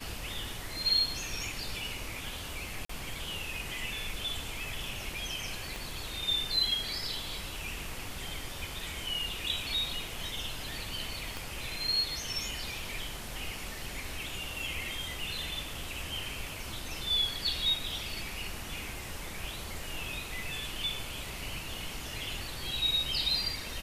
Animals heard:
American Robin, Golden-crowned Kinglet, Hermit Thrush, Hermit Warbler